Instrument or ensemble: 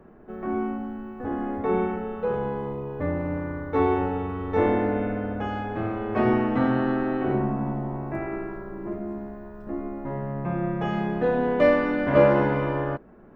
solo piano